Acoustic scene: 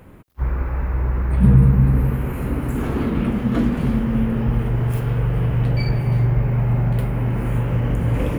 elevator